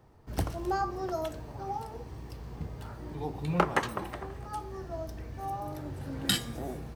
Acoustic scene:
restaurant